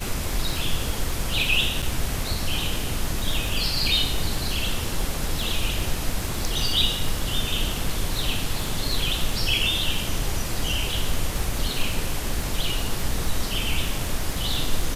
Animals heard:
Black-and-white Warbler, Ovenbird, Red-eyed Vireo